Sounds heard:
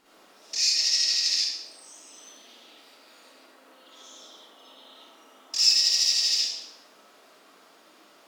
bird, wild animals, animal